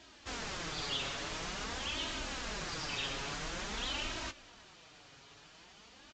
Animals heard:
Red-eyed Vireo